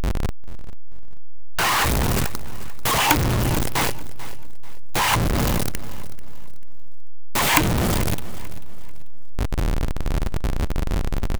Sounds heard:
camera, mechanisms